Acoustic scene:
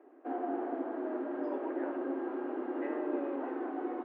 subway